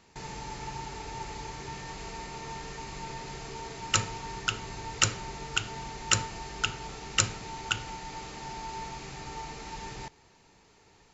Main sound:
valve